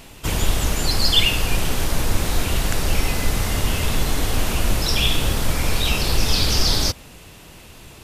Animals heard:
Blackburnian Warbler, Hermit Thrush, Ovenbird, Red-eyed Vireo